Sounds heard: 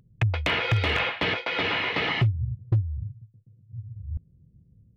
drum kit, percussion, musical instrument, music